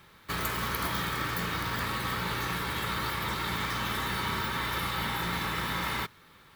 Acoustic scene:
restroom